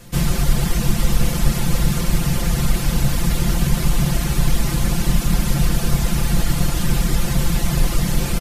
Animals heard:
Black-throated Green Warbler